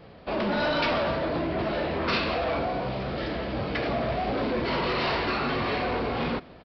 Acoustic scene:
restaurant